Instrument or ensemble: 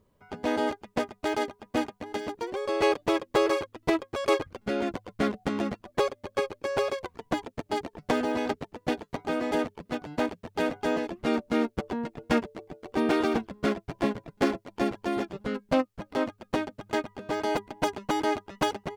acoustic guitar